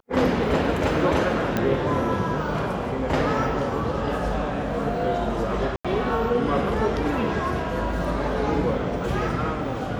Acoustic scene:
crowded indoor